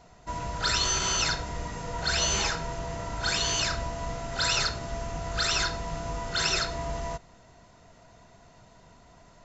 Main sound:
slide rail